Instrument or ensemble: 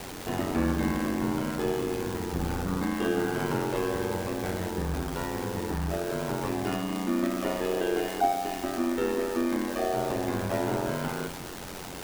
solo piano